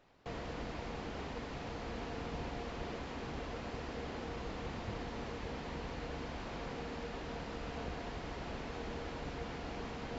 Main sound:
fan